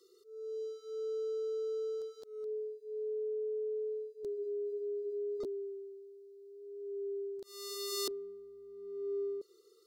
to 400 to 440 hertz with various effects (wahwah, phaser)